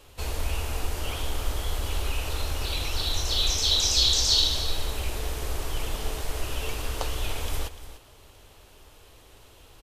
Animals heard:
Ovenbird, Red-eyed Vireo